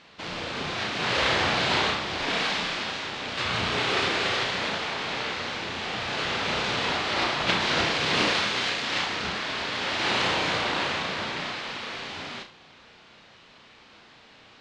Waves crashing against a seawall at the Jupiter Reef club in Jupiter Florida after a storm. Recorded with XY mics on a ZOOM H6
Zoom-H6, beach, beach-surf, beach-waves, crashing-surf, crashing-waves, seawall, splashing-waves, storm, surf, waves